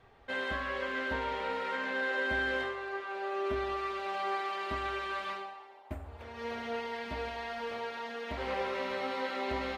Desert Egypt sounding fantasy music.